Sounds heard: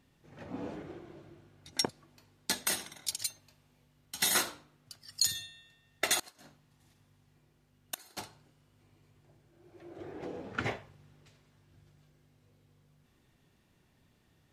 cutlery dishes, wardrobe drawer open close